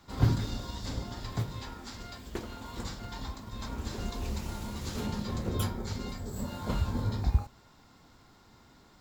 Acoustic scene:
elevator